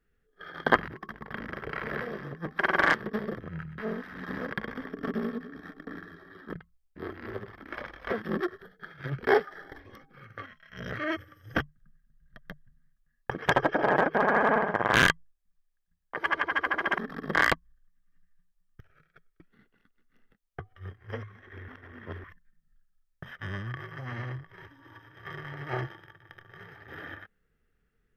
Giant Fan Scraped With Contact Mic
The sound of a homemade uncoated piezo-contact mic being rubbed against a giant fan. Sounds kind of creepy and weird, and the rubber around the edge of the mic caused it to bounce and make a bouncy kind of sound. Neat! Zoom H4N.
scrape, rubbery, piezo-contact-mic, creepy, scratch, whine, giant-fan, weird, rub